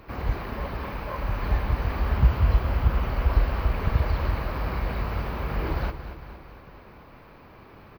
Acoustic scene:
park